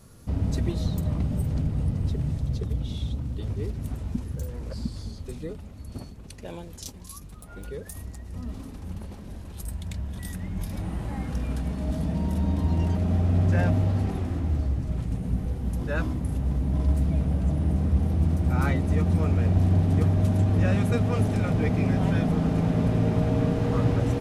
combi taxi from Cape Town central taxi rank to Observatory (part 1: gaadjie, yimalini? setting off)
street, taxi, south-africa, urban, field-recording, cape-town